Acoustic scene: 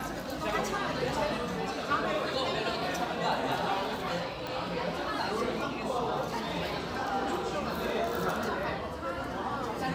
crowded indoor